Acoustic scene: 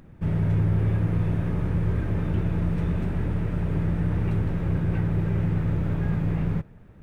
bus